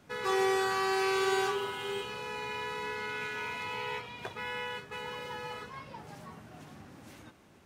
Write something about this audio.
auto horn honks angry close echo car blocking road to take passenger slowly Gaza 2016
honks, horn, close, angry, echo, auto